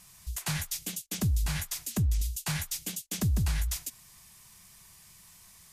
A fairly bouncy beat. Made in FL studio, using mostly Breakbeat Paradise.